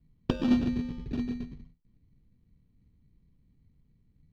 32 vase ping wobble
taken from a random sampled tour of my kitchen with a microphone.